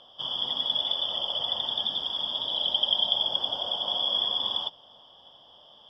Boreal Chorus Frog
I recorded this from my bedroom window at night. There were cars going by on the road so I tried to filter those sounds out. It's pretty hard to pull this off.
Hope it sounds good!
Sony Cybershot Camera
Audacity (editing)
Frogs, summer, ambiance, animals, nature, field-recording, night